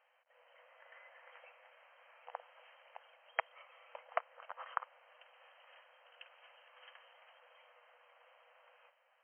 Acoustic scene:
park